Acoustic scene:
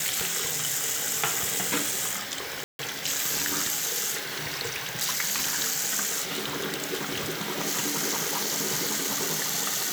restroom